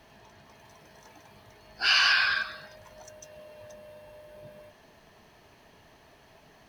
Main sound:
sigh